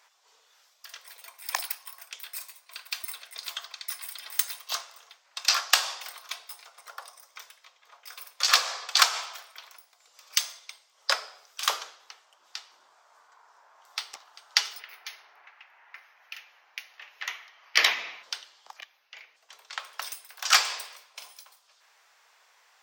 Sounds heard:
door open close, keychain